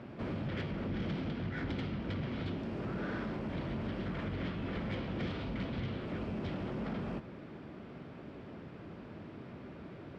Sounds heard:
wind